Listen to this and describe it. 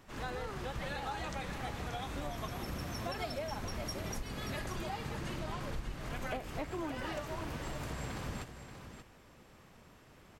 street-people-noise 1
This is a recording of the sound of the ambience of a street. You can hear people talking.